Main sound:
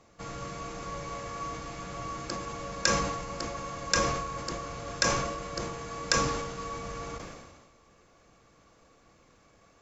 valve